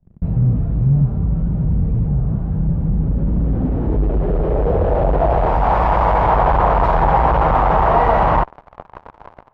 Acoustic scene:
subway station